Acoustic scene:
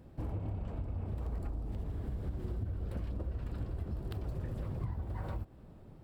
bus